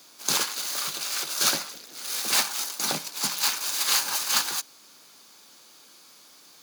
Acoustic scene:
kitchen